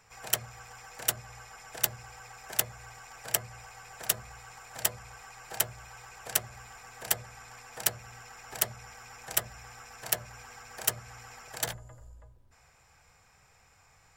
Recording of various sfx made by a vintage radio with a closed tape deck. Recorded with a Tascam DR60D Mkii and a Rode M5 in a controlled room.